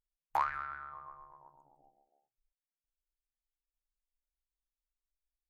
Mouth harp 5 - formant variation
A mouth harp (often referred to as a "jew's harp") tuned to C#.
Recorded with a RØDE NT-2A.